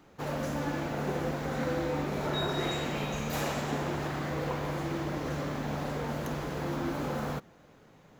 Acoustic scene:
subway station